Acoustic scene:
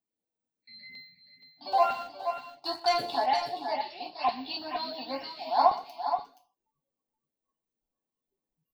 kitchen